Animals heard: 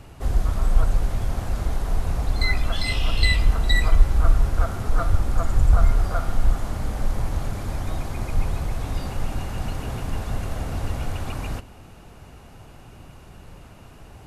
Blue Jay, Canada Goose, Northern Flicker, Red-winged Blackbird